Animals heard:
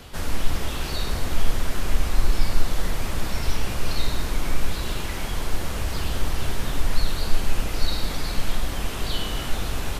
Blue-headed Vireo, Red-eyed Vireo